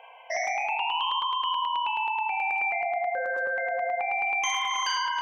Xylophone only loop